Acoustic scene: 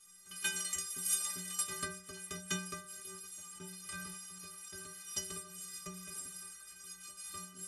kitchen